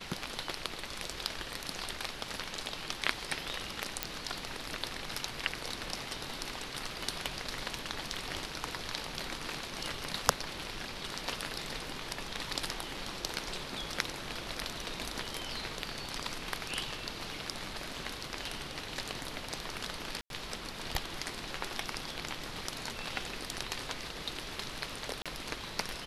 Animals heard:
Iiwi